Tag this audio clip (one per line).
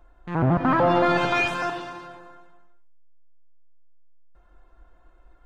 effect
game
jingle
space